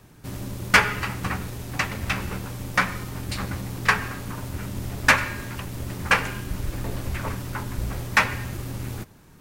Dryer loop (belt buckle clacky)
Laundry day!
Running clothes dryer with belt buckle and possibly a zipper or two making a bit of a racket in with the clothing.
Part of my Washer-Dryer MacPack.